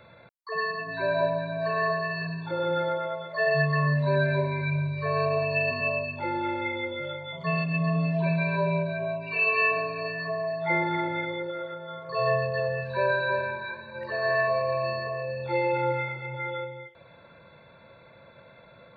Audacity effects on tone and noise.
Forgiveness is a strength.
Audacity, Basic, Bing, Bong